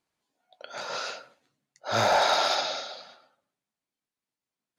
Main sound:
sigh